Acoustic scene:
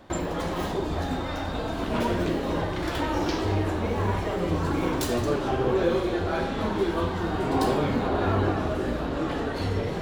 cafe